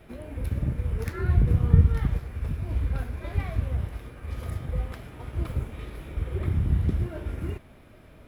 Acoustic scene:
residential area